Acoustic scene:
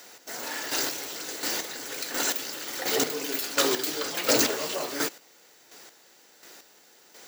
kitchen